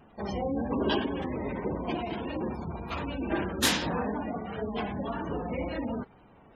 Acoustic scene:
cafe